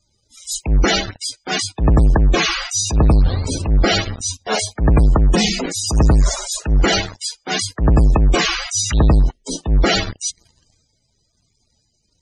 Created in Hydrogen and Korg Microsampler with samples from my personal and original library.Edit on Audacity.
kick, library, sample, pattern, hydrogen, edm, beat, bpm, loop, groove, drums, fills, korg, free, dance